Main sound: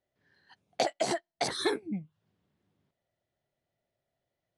throat clearing